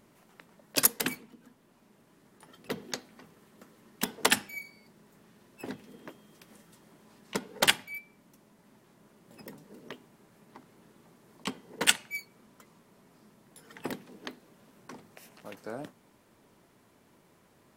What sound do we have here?
Train connect 2
Mechanical sounds of a manual button making machine "ka-chunks" and squeaks, used to simulate two train cars connecting in an animated video